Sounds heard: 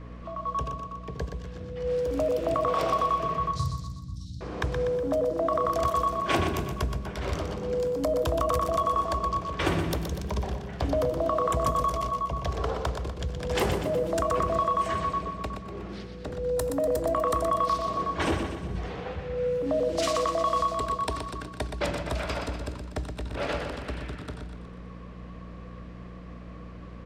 keyboard typing, phone ringing, wardrobe drawer open close